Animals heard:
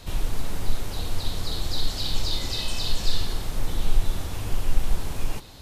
Ovenbird, Scarlet Tanager, Wood Thrush